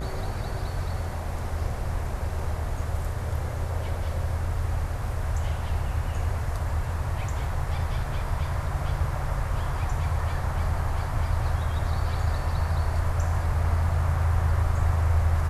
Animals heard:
American Goldfinch, Baltimore Oriole, Northern Cardinal